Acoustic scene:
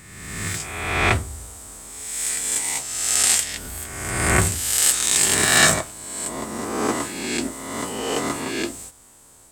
kitchen